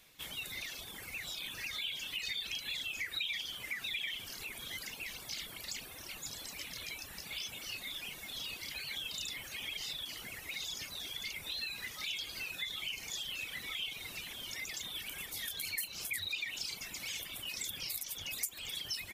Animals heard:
White-browed Robin-Chat